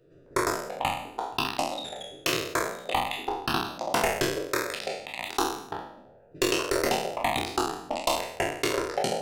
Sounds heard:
fireworks, explosion